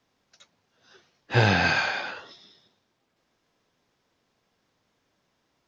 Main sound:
sigh